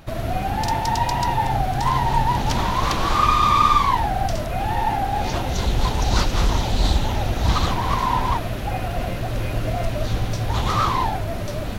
Wind Howling thru window crack
Sound of wind whistling thru sliding window that doesn't seal well.